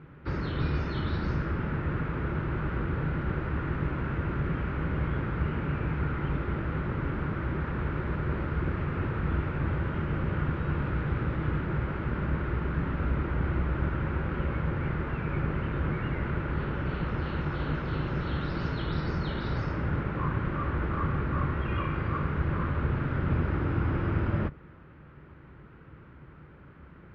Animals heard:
American Robin, Common Raven, Common Yellowthroat, Dark-eyed Junco, Ovenbird, Wood Thrush